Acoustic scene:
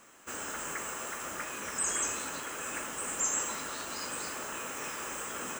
park